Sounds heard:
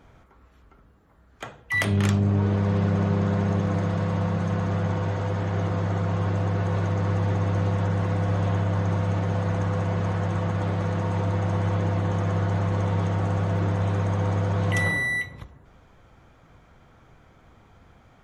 cutlery dishes, footsteps, microwave